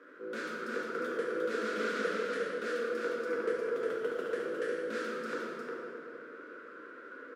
Piano drum glitchy hop loop
scratchy catchy piano drum hop loop
transition, loop, drym, scratch, glitch, piano